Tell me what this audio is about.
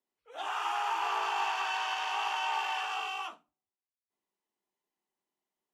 scream 2 men
2 men screaming.Recorded with 2 different microphones (sm 58 and behringer b1) via an MBox giving a typical stereo feel.